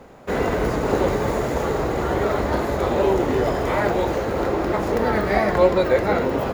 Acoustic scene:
crowded indoor